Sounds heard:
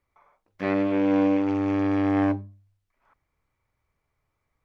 wind instrument and woodwind instrument, musical instrument, music